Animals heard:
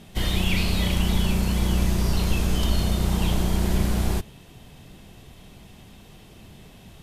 Black-throated Green Warbler, Red-eyed Vireo, Rose-breasted Grosbeak, Veery, Wood Thrush